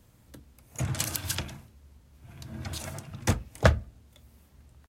Wooden drawer; openshut
Opening and closing a wooden desk drawer
open, drawer, wooden-drawer, close